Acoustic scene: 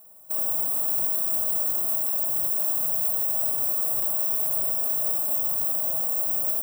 restroom